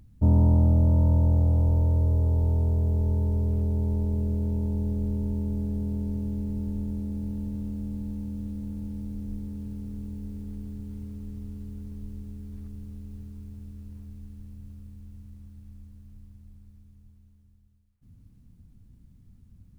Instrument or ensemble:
grand piano